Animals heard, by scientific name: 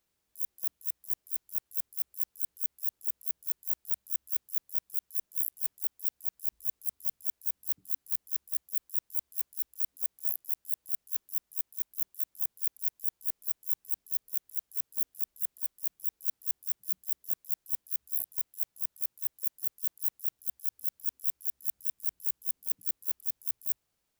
Metrioptera saussuriana